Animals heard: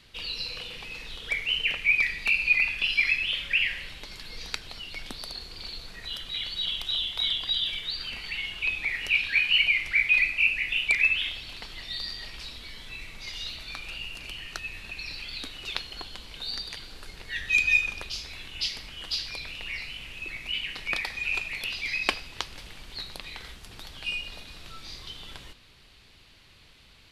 Hawaii Amakihi, Iiwi, Red-billed Leiothrix